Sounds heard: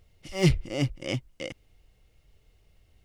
laughter, human voice